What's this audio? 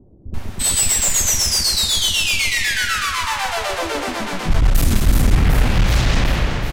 explosion a lo toriyama
manga, sinth, phaser, toriyama, explosion, anime